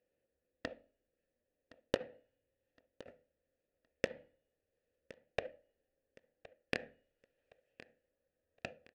Hitting Ball
ball, hit, metal